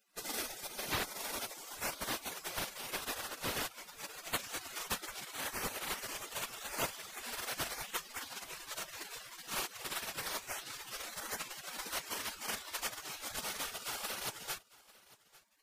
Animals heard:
Red-cheeked Cordonbleu, Red-rumped Swallow